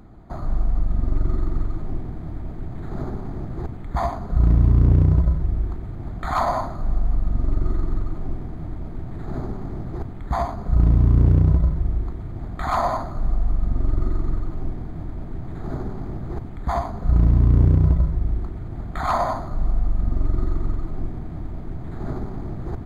Composition made using SoundEdit 16 on Mac. This is a human voice saying an unknown word slowed down and looped.